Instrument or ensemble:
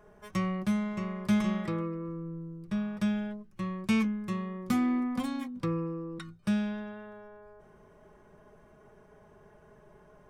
acoustic guitar